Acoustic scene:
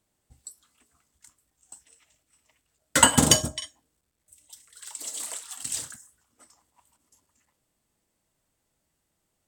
kitchen